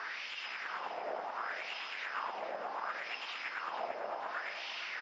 Thailand jungle night crickets +water knocks boat hull1
Thailand jungle night crickets +water knocks boat hull
water, night, boat, field-recording, crickets, Thailand